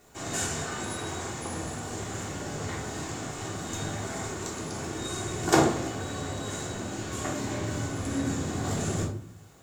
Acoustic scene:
subway station